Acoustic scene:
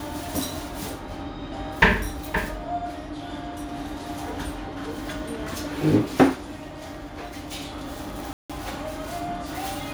restaurant